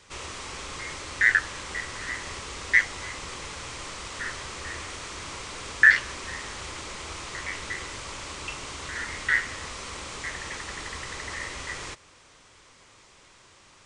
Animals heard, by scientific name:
Boana bischoffi, Sphaenorhynchus surdus